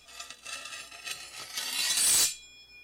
Sword being drawn from scabbard.
Battle, Draw, Fantasy, Scabbard